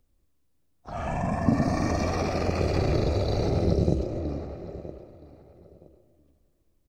Deep Roar Echo 2
Deep Roar Creature Monster Echo
Roar, Monster, Creature, Deep, Echo